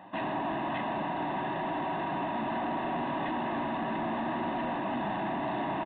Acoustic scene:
park